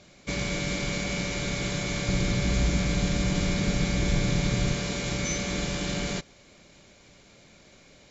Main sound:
pump